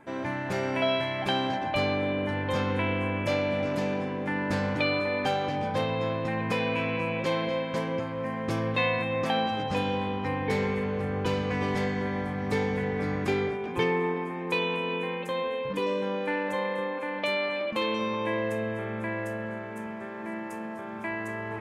Inspiration Pop music
This is gentle, happy song. The instrument includes acoustic guitar, piano, bass, drum, string.
I created this music by Logic Pro X software.
acoustic, cinematic, happy, piano, pop, soundtrack